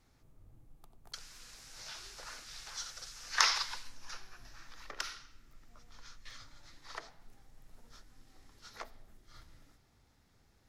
Sonic Snaps GEMSEtoy 30
sonic, sounds